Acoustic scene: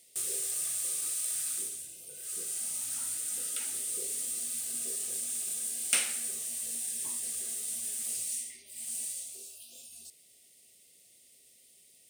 restroom